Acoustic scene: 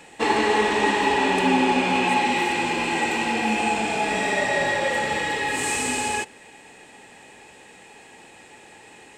subway station